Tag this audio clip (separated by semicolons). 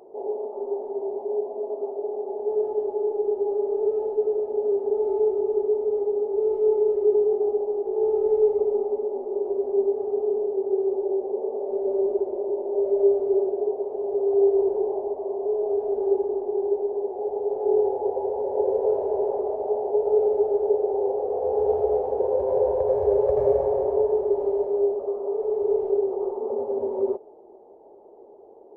adventure; curse; Cursed; fairy; forest; game; game-sound; Ghost; gothic; magic; magical; magician; magnetic; priest; rpg; spark; sparks; spell; video-game; volt; wind; witch; wizard; wood; zapping